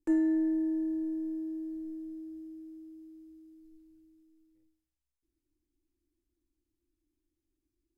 gamelan jawa indonesia demung